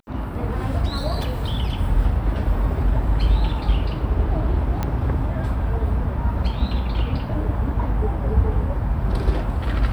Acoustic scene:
park